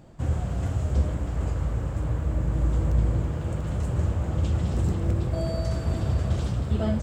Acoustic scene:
bus